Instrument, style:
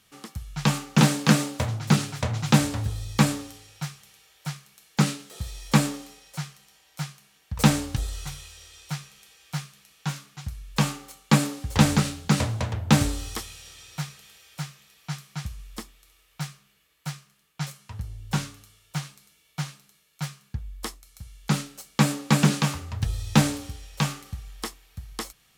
drum kit, rock